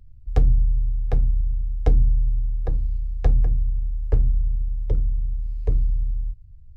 YZ3drum1
When I looked for a drum to my simple studio, then I did not like any drum, not the cheap, nor the expensive. So I invented my own.
acoustic, basic, drums, instruments, Music, sounds